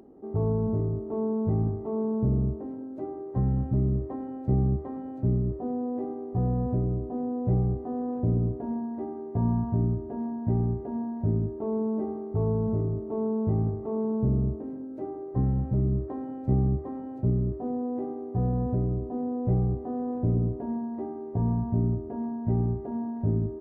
Dark loops 003 simple mix 80 bpm
80, 80bpm, bass, bpm, dark, loop, loops, piano